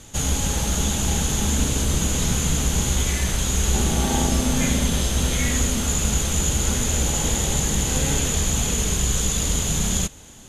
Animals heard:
Long-tailed Manakin